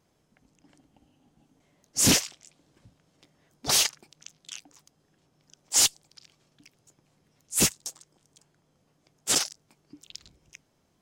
Knife Slits 1
combat, spit, hit, slit, gush, splat, knife, blood